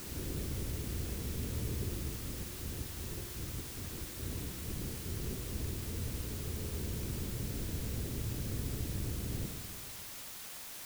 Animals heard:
Mallard, Northern Cardinal